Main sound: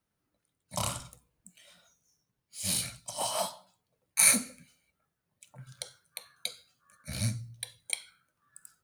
throat clearing